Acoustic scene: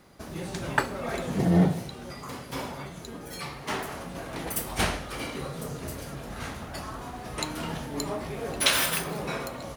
restaurant